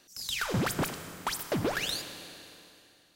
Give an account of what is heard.
ELECTRIBE SQUELTCH 2
A squeltchy sound I made on my Korg Electribe SX. it is actually a drum sample run through various fx
electribe, electro, fx, squeltchy, sx